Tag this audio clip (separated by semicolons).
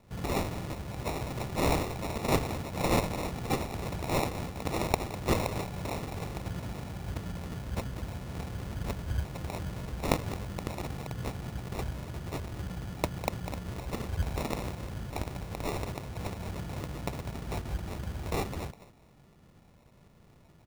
footsteps; hum; leaves; generator; fall; walk; walking; autumn; sidewalk